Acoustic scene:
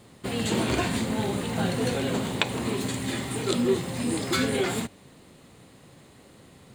crowded indoor